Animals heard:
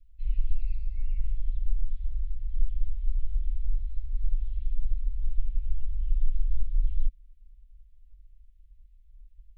Black-throated Blue Warbler, Eastern Wood pewee, Red-eyed Vireo, Rose-breasted Grosbeak